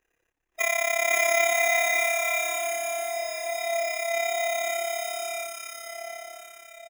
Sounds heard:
wind instrument and woodwind instrument, musical instrument, music